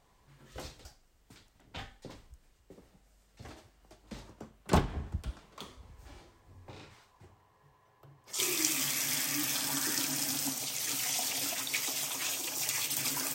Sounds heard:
door open close, footsteps, running water